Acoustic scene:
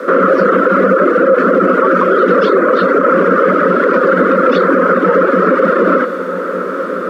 park